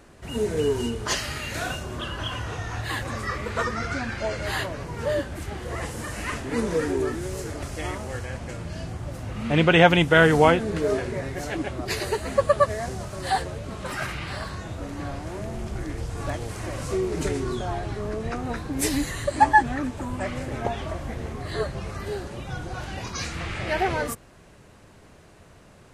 Walking through the Miami Metro Zoo with Olympus DS-40 and Sony ECMDS70P. Two giant turtles making sweet love.